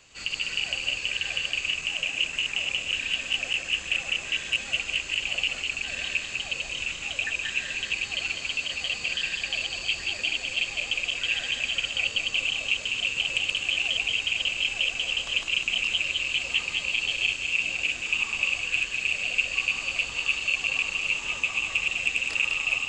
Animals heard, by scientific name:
Boana bischoffi, Boana prasina, Elachistocleis bicolor, Physalaemus cuvieri, Scinax perereca, Sphaenorhynchus surdus